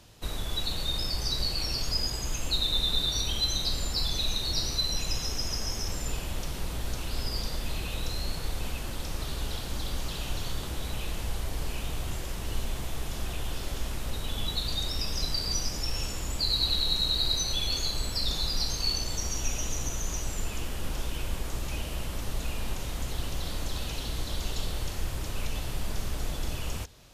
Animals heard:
Eastern Wood pewee, Ovenbird, Red-eyed Vireo, Winter Wren